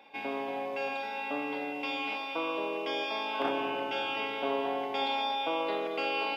- take up a part of guitar piece
- generate a Pluck
- change the tempo
- change the height
- change the speed
- repeat
- select a part for insert a other pist
- change the gain
- change the height
- blend a overture
- blend a closing
- normalize